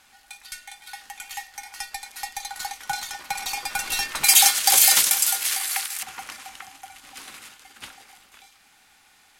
Pororeki ja kello, ohi / Reindeer with a sledge, sleigh-bell, passing by galloping in a frost with the bell clanging, big freeze
Poro ja reki ohi laukaten kovassa pakkasessa kello soiden.
Paikka/Place: Suomi / Finland / Inari, Lisma
Aika/Date: 12.01.1977
Aisakello, Christmas, Field-Recording, Finland, Finnish-Broadcasting-Company, Freeze, Frost, Gallop, Joulu, Lapland, Lappi, Laukka, Lumi, Pakkanen, Poro, Pororeki, Reindeer, Reki, Sledge, Sleigh-Bell, Snow, Soundfx, Suomi, Talvi, Tehosteet, Winter, Yle, Yleisradio